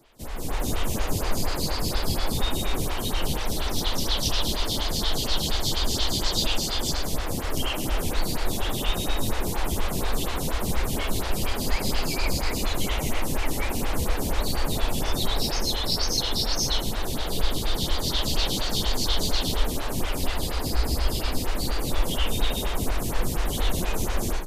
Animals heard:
Black-and-white Warbler, Common Yellowthroat, Eastern Wood pewee, Ovenbird, Pine Warbler, Red-eyed Vireo, Rose-breasted Grosbeak